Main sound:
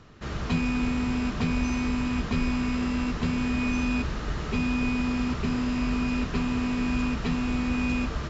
slide rail